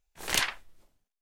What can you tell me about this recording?
Page Turn 24
31/36 of Various Book manipulations... Page turns, Book closes, Page